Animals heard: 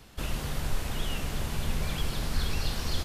Ovenbird, Red-eyed Vireo, Scarlet Tanager